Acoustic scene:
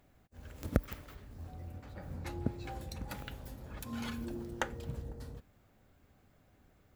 restaurant